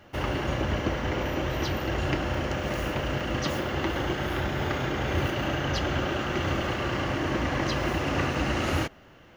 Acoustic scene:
street